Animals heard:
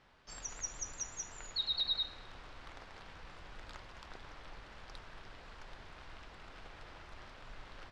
Winter Wren